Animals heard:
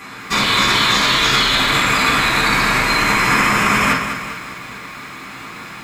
Ovenbird, Winter Wren